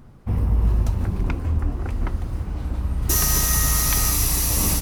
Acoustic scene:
bus